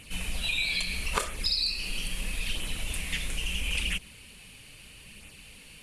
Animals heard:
Hawaii Akepa, Iiwi, Warbling White-eye